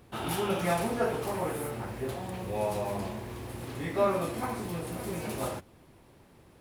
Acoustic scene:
crowded indoor